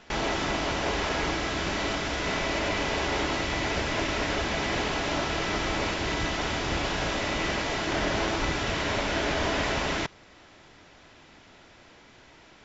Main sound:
fan